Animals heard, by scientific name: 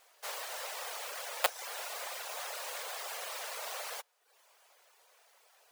Poecilimon zwicki